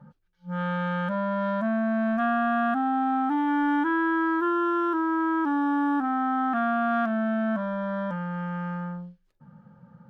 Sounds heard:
wind instrument and woodwind instrument, musical instrument, music